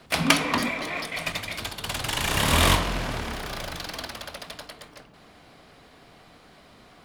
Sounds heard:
accelerating and revving and vroom, engine, mechanisms